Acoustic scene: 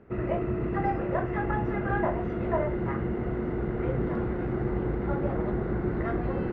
subway